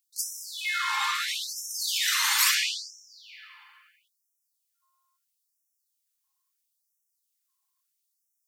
Chime of Doom
Big orchestral Chime playing C key with other instruments.
dark, doom, orchestra, effect, short, hit, low, movie, violins, chimes, cinematic, scary, chime, symphonic, tense, orchestral, bend-up, massive, up, strings, sting, film, accent